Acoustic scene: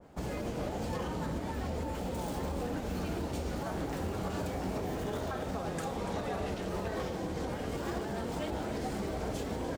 crowded indoor